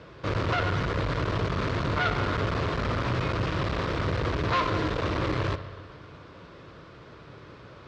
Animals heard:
Canada Goose, Red-winged Blackbird